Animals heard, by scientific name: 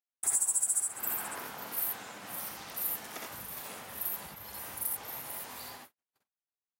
Tettigonia cantans